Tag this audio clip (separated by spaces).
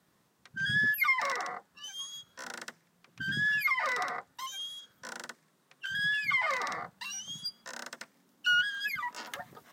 playground squeaks Swing